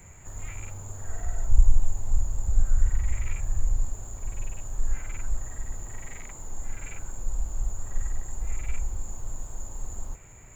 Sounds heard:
frog, wild animals, animal